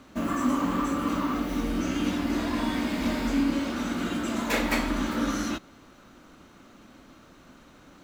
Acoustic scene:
cafe